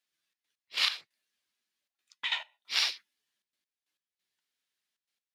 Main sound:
sniff